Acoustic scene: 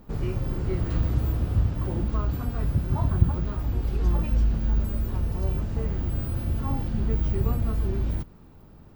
bus